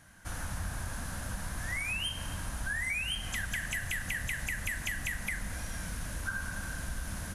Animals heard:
Northern Cardinal